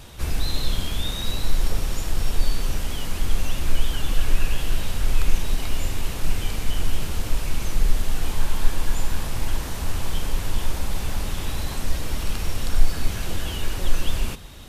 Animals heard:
American Crow, American Robin, Black-throated Green Warbler, Eastern Wood pewee, Scarlet Tanager